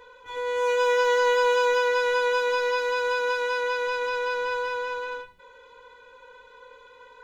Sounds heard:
bowed string instrument, musical instrument, music